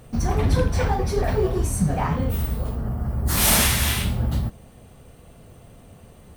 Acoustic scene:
bus